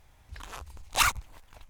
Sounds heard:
zipper (clothing), domestic sounds and home sounds